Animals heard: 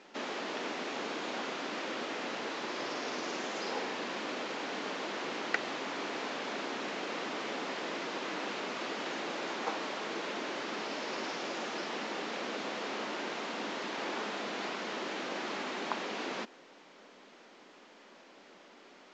Northern Parula